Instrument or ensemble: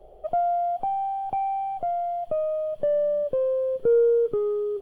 electric guitar